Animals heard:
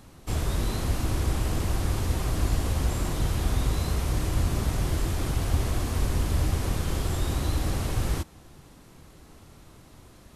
Eastern Wood-Pewee